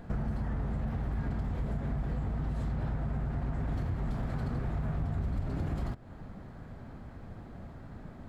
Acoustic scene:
bus